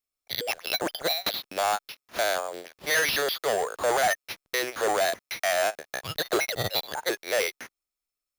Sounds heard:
speech, human voice